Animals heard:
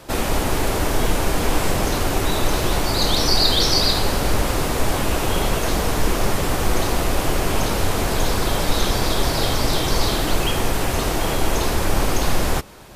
Common Yellowthroat, Least Flycatcher, Ovenbird